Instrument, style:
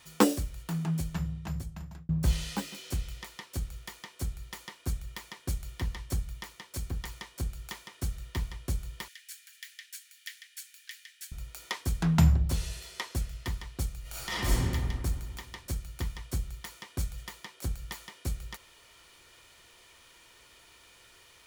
drum kit, afrobeat